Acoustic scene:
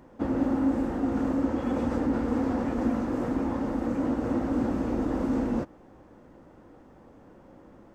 subway